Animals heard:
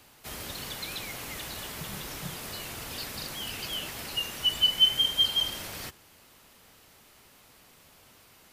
Sulphur-breasted Bushshrike